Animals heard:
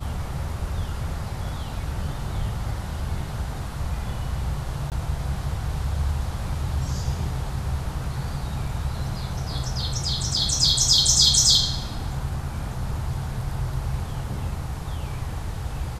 American Robin, Eastern Wood-Pewee, Northern Cardinal, Ovenbird, Wood Thrush